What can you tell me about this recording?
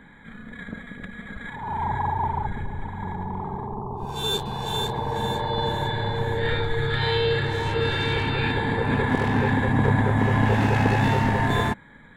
The Real Sound of Flesh Becoming Metal FunkyM Hello Demix
funky, muskrat, soundscape